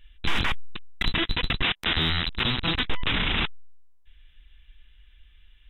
Broken Radar
November 9 2007 Recording Some Guy Recorded In Copter It’s Located In South China Sea! This Recording Is Made On November 9 2007
Radar, Sea, Corrupt, Nuke